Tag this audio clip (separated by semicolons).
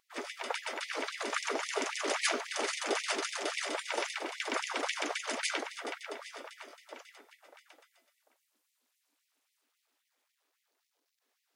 Earth-tremor-indoors; Earth-tremor-inside-house; Earth-tremor-interior